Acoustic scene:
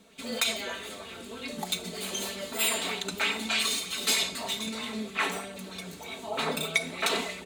restaurant